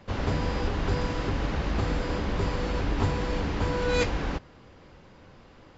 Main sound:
slide rail